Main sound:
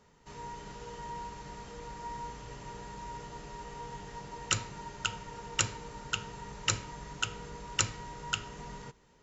valve